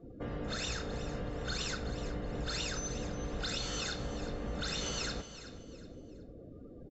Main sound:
slide rail